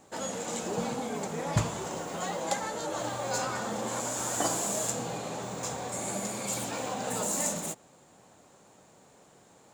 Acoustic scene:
cafe